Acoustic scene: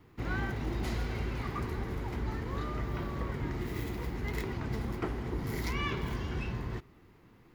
residential area